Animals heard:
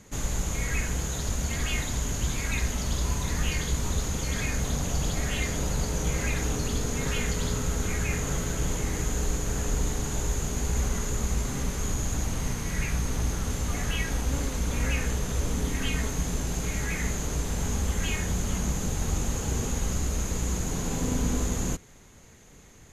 Long-tailed Manakin